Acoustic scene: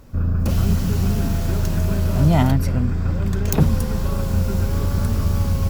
car